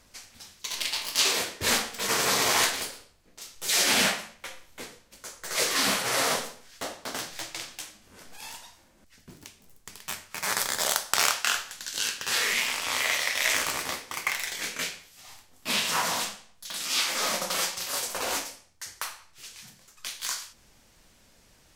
Scotch Tape
Zoom H2 recording of packaging a back pack into cellophane bags.